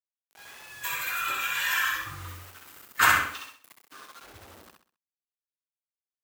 Screen door with spring opening and closing
Screen-door-with-spring, screen-door-opening-and-closing, Screen-door